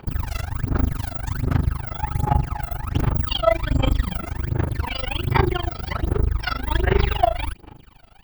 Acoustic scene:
bus